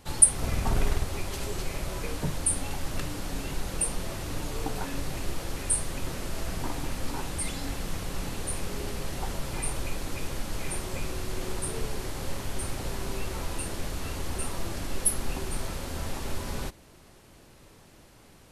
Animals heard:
Chestnut-capped Brushfinch